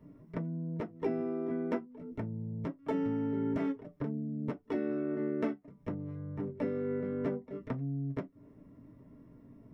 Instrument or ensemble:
acoustic guitar